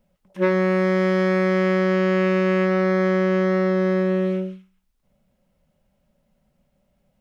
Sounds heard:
wind instrument and woodwind instrument, musical instrument, music